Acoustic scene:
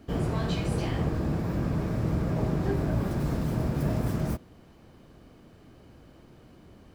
subway